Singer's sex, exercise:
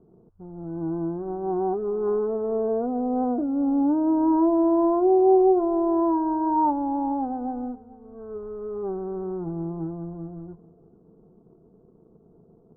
male, scales